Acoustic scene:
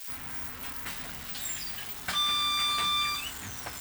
bus